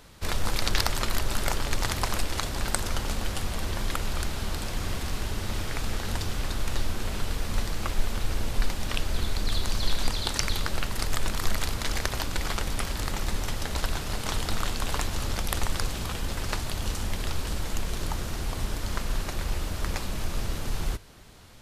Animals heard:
Ovenbird